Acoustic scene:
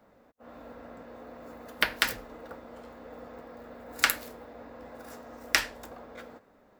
kitchen